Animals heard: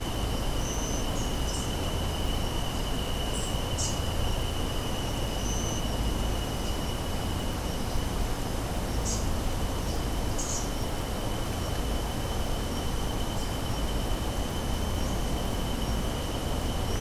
Rufous-capped Warbler